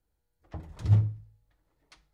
Door Open 6
Wooden Door Open Opening
opening, wooden, door, open